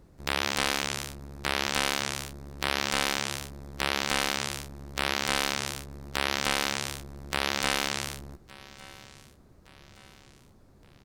These clips are buzzing type audio noise.
Various rhythmic attributes are used to make them unique and original.
Square and Triangle filters were used to create all of the Buzz!
Get a BUZZ!
Artificial, Buzz, Buzzing, Factory, Industrial, Machine, Machinery, Noise